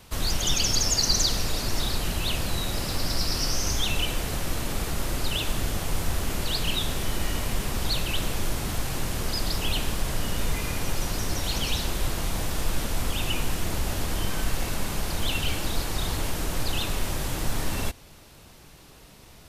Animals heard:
Black-throated Blue Warbler, Chestnut-sided Warbler, Ovenbird, Red-eyed Vireo, Wood Thrush